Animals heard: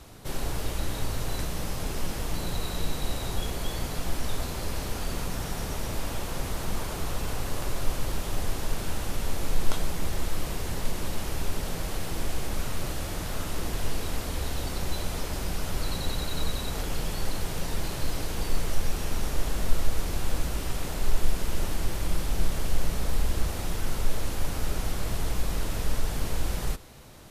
Winter Wren